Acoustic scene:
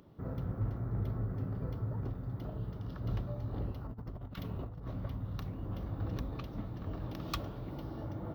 car